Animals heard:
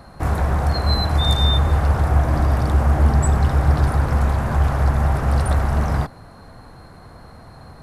Black-capped Chickadee